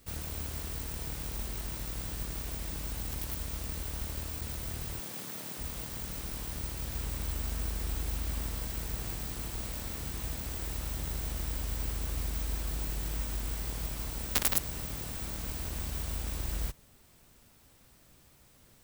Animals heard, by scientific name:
Poecilimon chopardi